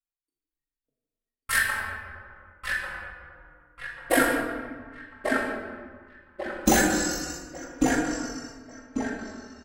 Mac - Pew - Poof 1
pew, magic, Puff, fairy, sparkle, foosh, tinkle, spell, ethereal, poof, chimes